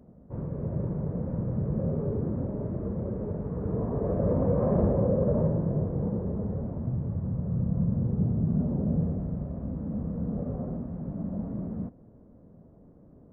jets low pass
Four jet low pass recorded with a Zoom H4n. Processed to remove some background sounds.
afterburners, air, engines, fighters, flyby, flyover, jets, low, pass, planes, thrusters